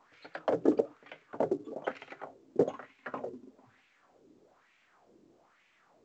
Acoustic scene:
kitchen